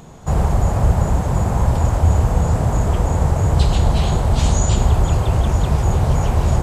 bidding the birds farewell
Leaving the birds while recording made during early morning walk through a nature trail with the Olympus DS-40/Sony Mic.